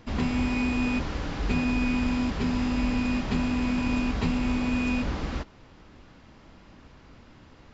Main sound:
slide rail